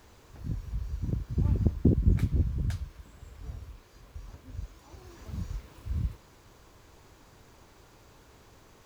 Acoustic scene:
park